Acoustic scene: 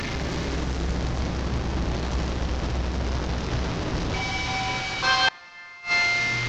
elevator